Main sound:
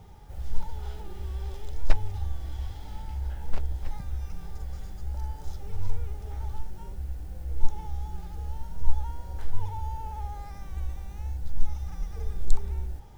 mosquito